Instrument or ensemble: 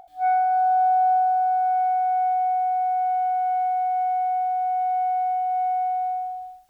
clarinet in bb